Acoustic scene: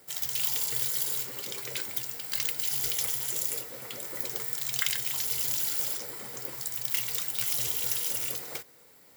restroom